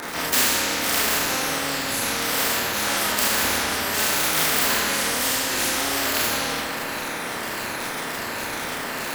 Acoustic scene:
cafe